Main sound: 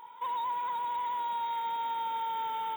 mosquito